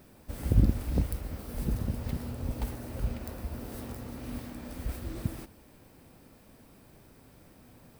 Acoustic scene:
residential area